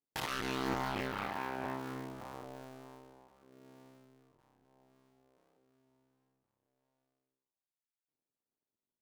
This sound was created using ZynAddSubFX software synthesizer.
Basically it's a distored 'pluged string' sound.
I used the integrated wave recording to sample the notes.